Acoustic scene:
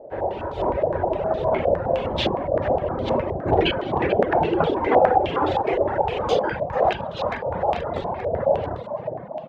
elevator